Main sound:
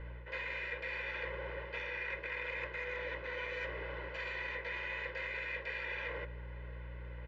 slide rail